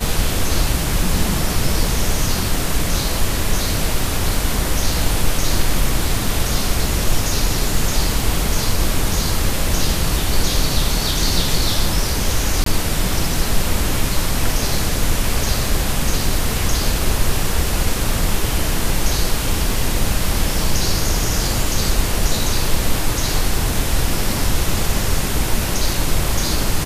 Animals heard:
Least Flycatcher, Northern Parula, Ovenbird